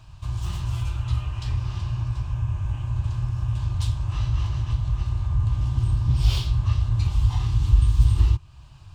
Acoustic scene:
subway